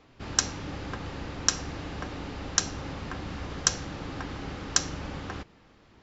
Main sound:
valve